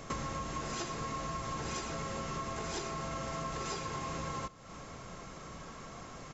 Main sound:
slide rail